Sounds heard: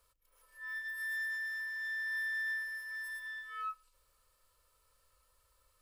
wind instrument and woodwind instrument, musical instrument, music